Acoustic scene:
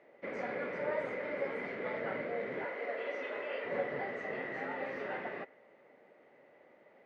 subway